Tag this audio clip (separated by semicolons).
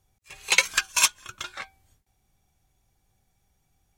glass; noisy; plate; scrape